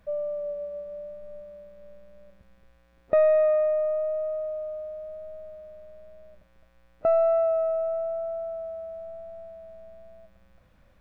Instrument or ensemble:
electric guitar